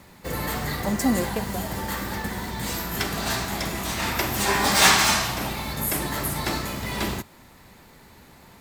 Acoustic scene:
restaurant